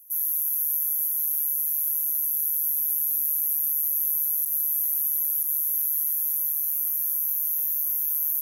Japan Kashiwa Insects Far and Upclose
In Kashiwa, Chiba, Japan. East of Tokyo. Late October 2016. I noticed some cricket-like sounds. I walked around a field a small forrest to capture several of the insect sounds. At 2/3rd of the recording I got really close to a really intense and high-pitched one.
Recorded with Zoom H2n in MS-stereo.
ambiance, ambience, animals, atmosphere, autumn, chirping, cicada, cicadas, cricket, crickets, dark, evening, fall, fauna, field-recording, high-pitched, insect, insects, Japan, Japanese, Kashiwa, nature, night, village, ville, walk, walking